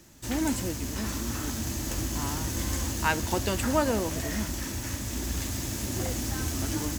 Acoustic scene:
restaurant